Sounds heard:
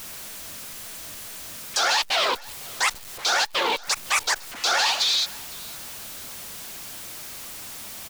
scratching (performance technique), musical instrument, music